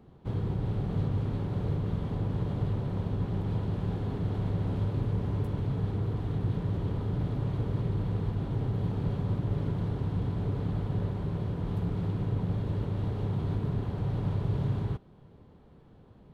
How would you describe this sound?
Roomtone ParkingGarage Enschede Airco Rear
Rear recording of surround room tone recording.
roomtone, sounddesign, surround